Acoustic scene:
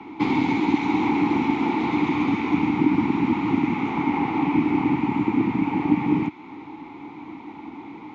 street